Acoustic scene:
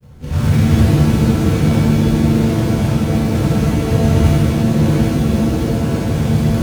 subway